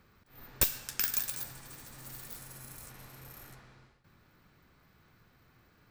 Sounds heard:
coin (dropping), domestic sounds and home sounds